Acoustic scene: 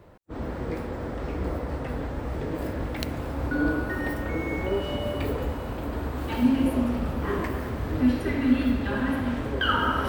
subway station